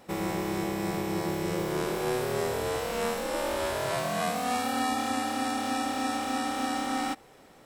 Time Nightmares - 08
Time dilation dilated into concave ambient drone washes.
abstract, ambiance, ambience, ambient, atmosphere, atonal, dark, deep, digital, distorted, drone, effect, future, fx, horror, industrial, nightmare, pulsating, pulsing, sci-fi, sfx, sound, sound-design, sound-effect, soundeffect, space, spacey, stretch, synth, time